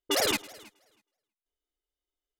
Arpeggiated Bleep With Delay
This was created by me using NI Massive within Renoise.